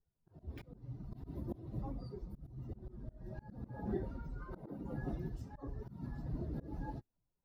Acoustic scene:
subway